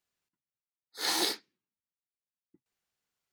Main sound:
sniff